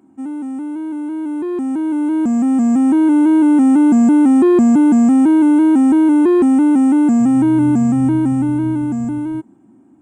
8bit mix
A short mix of original 8-bit and my voice for bass, this could be used in another mix or to be used as Inspirational music or credits.